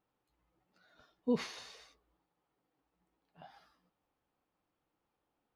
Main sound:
sigh